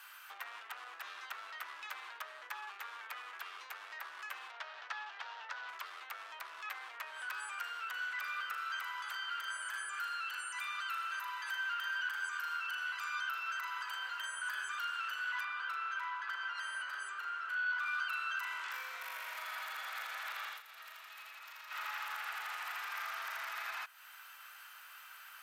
Driving rhythm created by dpo mapped through QMMG in lo-pass mode. Special effects through Mimeophon Erbe-Verb and Echophon. X-PAN shifts the pan (before the sh-t hits it). Sock it to me... and enjoy!